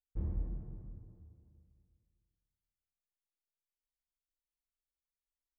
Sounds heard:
explosion